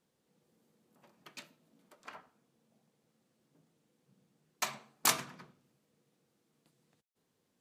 Door Open Close
Opening and closing a door with a mild shut.